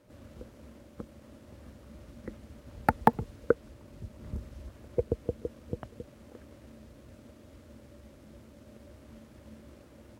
Quiet bubbling and groaning on an empty stomach.